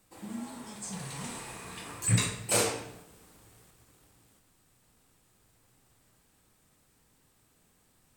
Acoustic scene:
elevator